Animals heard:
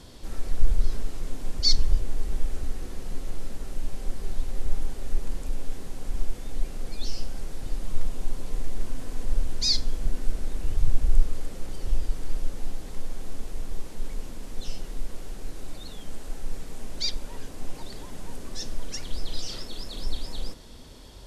Chinese Hwamei, Hawaii Amakihi